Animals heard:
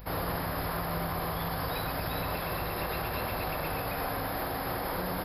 Northern Flicker, unidentified bird